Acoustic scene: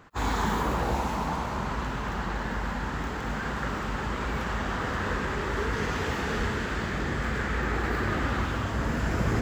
street